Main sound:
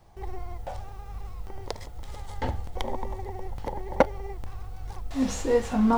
mosquito